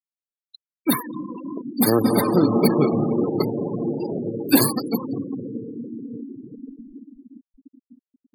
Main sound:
cough